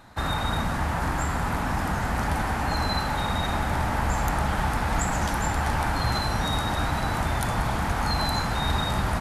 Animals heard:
Black-capped Chickadee